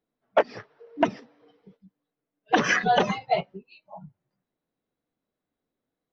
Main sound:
cough